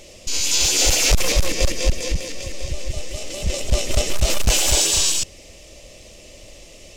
Stab fx for hardstyle, house
Created with audacity
electro, fx, hardstyle, hit, house, stab